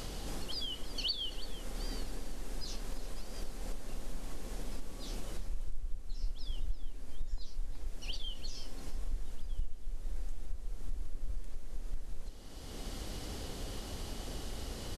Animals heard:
Hawaii Amakihi